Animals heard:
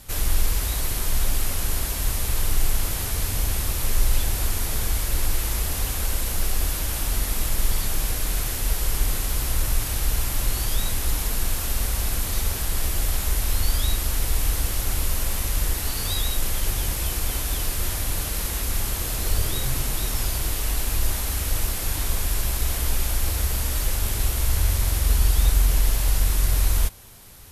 Hawaii Amakihi